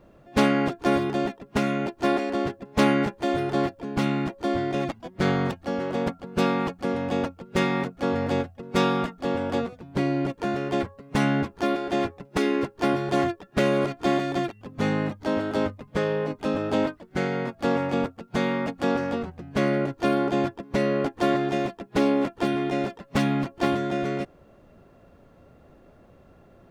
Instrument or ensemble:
acoustic guitar